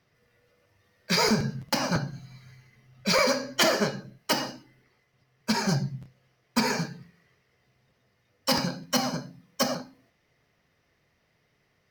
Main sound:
cough